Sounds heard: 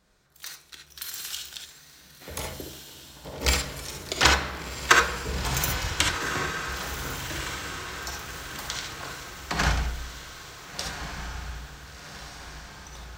door open close, footsteps, keychain, light switch